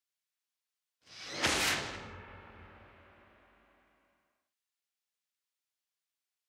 Riser Hit sfx 040
Riser Hit effect,is perfect for cinematic uses,video games.
Effects recorded from the field.
Recording gear-Zoom h6 and Microphone - RØDE NTG5
REAPER DAW - audio processing
sweep, deep, riser, logo, bass, game, indent, epic, cinematic, hit, stinger, effect, industrial, thud, explosion, implosion, movement, sub, reveal, video, tension, metal, trailer, impact, boom, sound, transition, whoosh, gameplay